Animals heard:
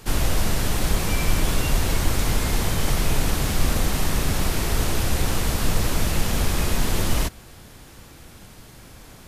Hermit Thrush